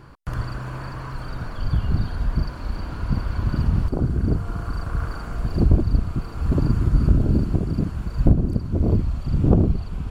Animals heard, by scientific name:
Gryllus campestris